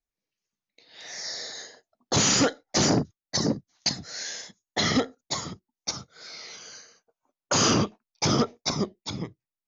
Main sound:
cough